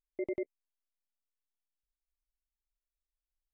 3 beeps. Model 1